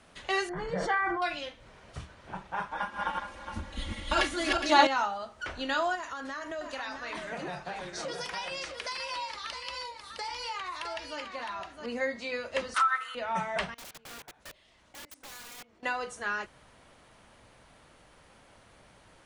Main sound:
speech